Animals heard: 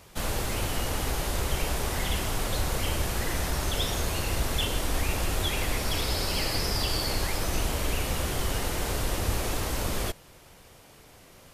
Black-headed Grosbeak, Hermit Warbler, Orange-crowned Warbler